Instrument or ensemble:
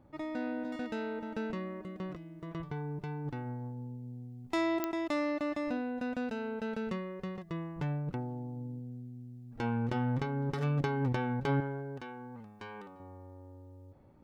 acoustic guitar